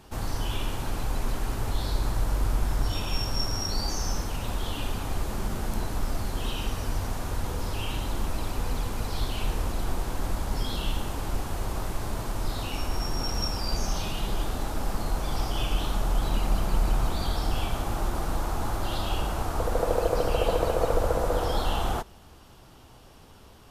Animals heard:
American Robin, Black-throated Blue Warbler, Black-throated Green Warbler, Pileated Woodpecker, Red-eyed Vireo